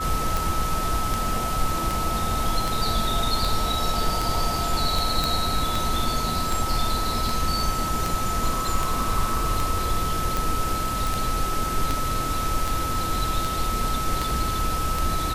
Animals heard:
Hairy Woodpecker, Red Crossbill, Winter Wren